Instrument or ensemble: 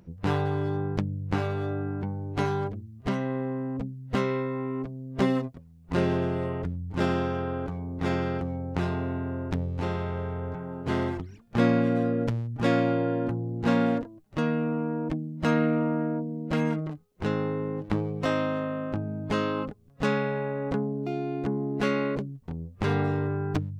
acoustic guitar